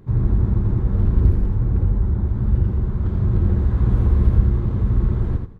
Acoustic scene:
car